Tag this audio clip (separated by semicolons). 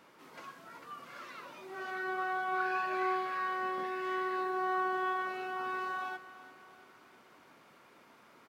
alarm; allm